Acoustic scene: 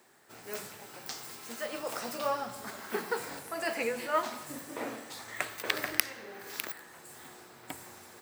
cafe